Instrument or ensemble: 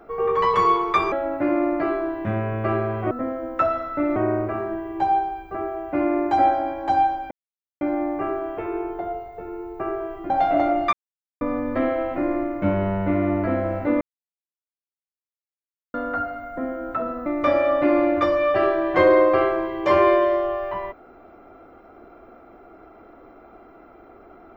solo piano